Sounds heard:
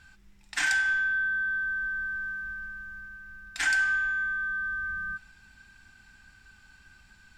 bell ringing